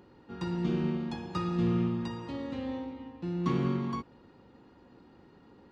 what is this
Back to the journey
cool, melody, music, Piano, sample